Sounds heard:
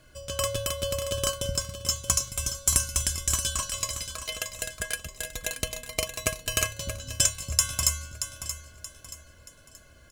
tap